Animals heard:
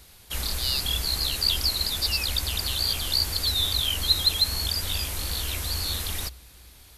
Eurasian Skylark